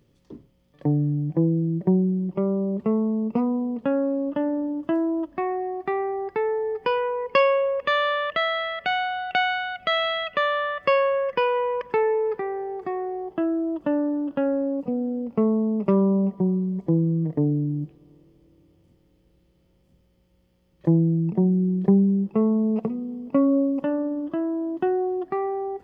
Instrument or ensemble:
electric guitar